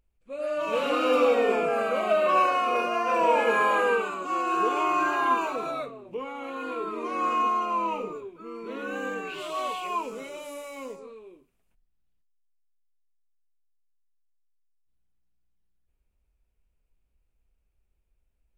Crowd Booing 3
audience, crowd-boo, people